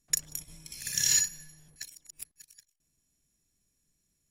Using the indent(carved patters) on the glass cup, I swiped the glass, further manipulating the sound outcome.